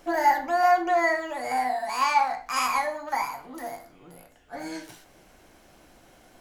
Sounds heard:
speech, human voice